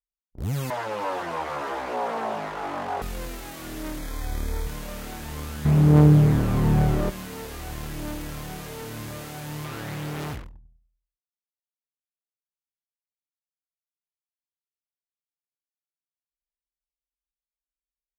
Hoover Meets THX Sound
An Hoover sound where the tail end sounds remarkably similar to the THX movie sound.
Film, Hoover, Hoover-sound, Movie, THX, THX-sound